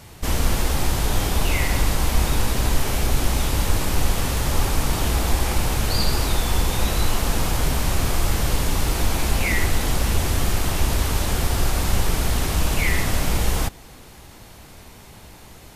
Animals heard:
Eastern Wood pewee, Veery